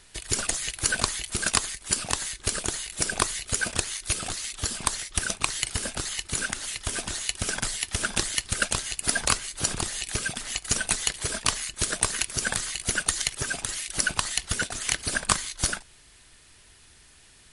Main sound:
bicycle